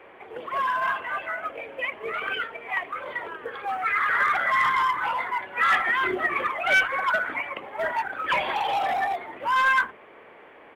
playground Saint-Guinoux
Schoolbell of Saint-Guinoux